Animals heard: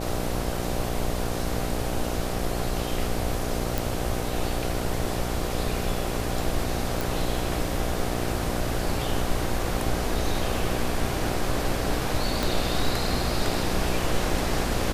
Eastern Wood pewee, Pine Warbler, Red-eyed Vireo